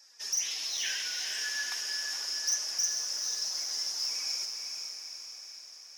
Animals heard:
Black-faced Antthrush, Hauxwell's Thrush, Screaming Piha